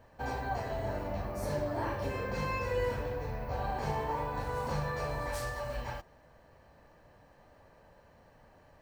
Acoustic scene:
cafe